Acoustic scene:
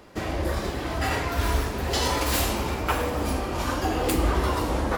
restaurant